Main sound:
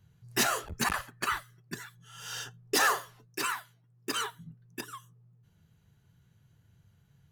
cough